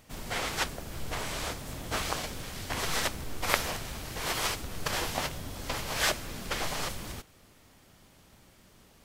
Walking on carpet: squeaky sport shoes. Recorded with a ZOOM H2 in a basement of a house, normalized with Audacity.